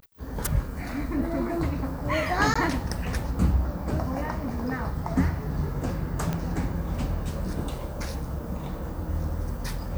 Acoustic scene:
residential area